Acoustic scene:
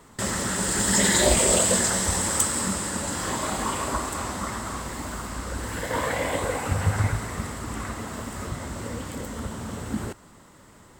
street